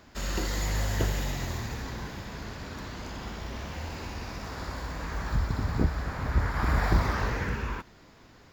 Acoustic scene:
street